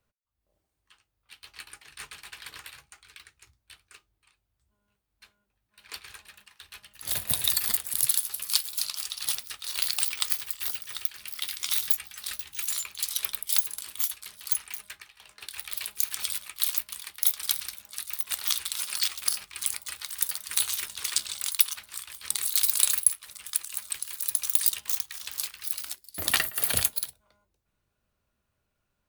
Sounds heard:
keyboard typing, keychain, phone ringing